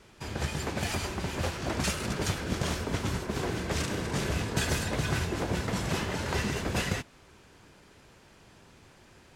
freight train at low speed passes
Ukraine, Kiev, writing in the M-S